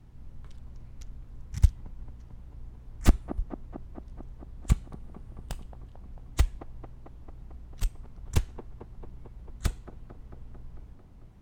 Flicking my bic recorded with laptop and USB microphone in the bedroom.
bedroom, lighter, foley, noises, flick, flint